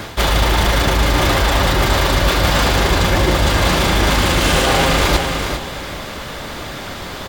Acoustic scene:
street